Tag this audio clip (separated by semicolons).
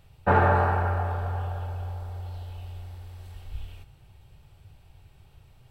field-recording; hit